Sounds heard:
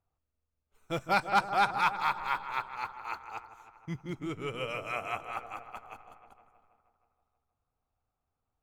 laughter, human voice